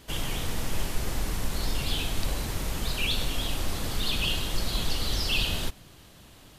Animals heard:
Ovenbird, Red-eyed Vireo